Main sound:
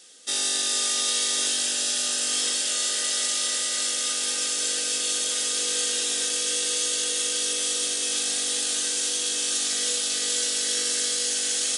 power saw